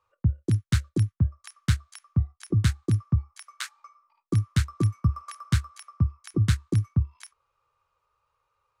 Simple "minimal" techno song. Drums, effects and a minimal amount synth. no real bassline.